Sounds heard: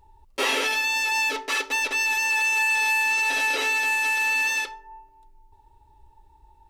bowed string instrument, musical instrument, music